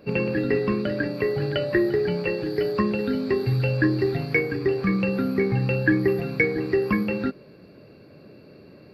Bells Loop
Dreamy Bells sequence with background insects and night sounds. Produced with Absynth 3, from Native Instruments.